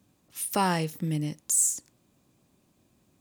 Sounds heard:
female speech and woman speaking, speech, human voice